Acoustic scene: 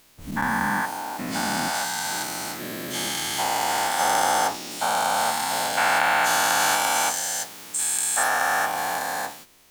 kitchen